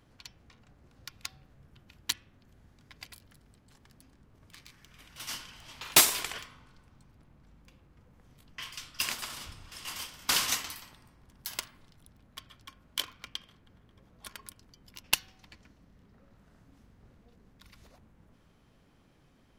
taking and parking a shopping cart
Outside a mall at night.
Recorded with Zoom H2. Edited with Audacity.
metal, iron, buy, clash, shopping, store, parking, trolley